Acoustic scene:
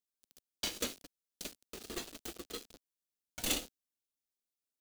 kitchen